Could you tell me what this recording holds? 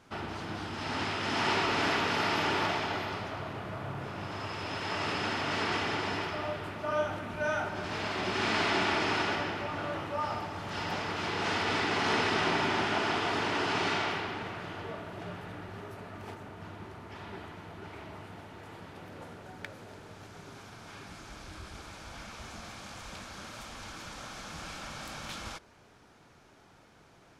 federico cortesi
Soundwalk. part of the field recording workshop "Movimenti di immagini acustiche". Milan - October 29-30 2010 - O'.
Participants have been encouraged to pay attention to the huge acoustic changes in the environment of the Milan neighborhood Isola. Due to the project "Città della moda" the old Garibaldi-Repubblica area in Milan has turned into a huge bulding site.